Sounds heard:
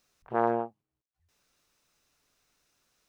brass instrument, musical instrument, music